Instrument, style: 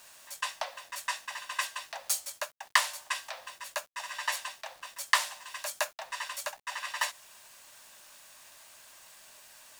drum kit, latin